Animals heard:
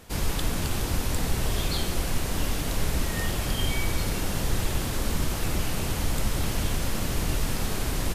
Black-throated Green Warbler, Hermit Thrush, Red-eyed Vireo